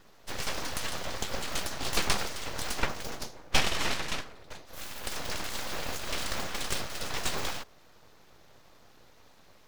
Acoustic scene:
kitchen